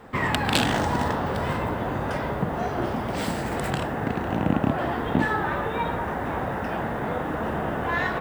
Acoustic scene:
residential area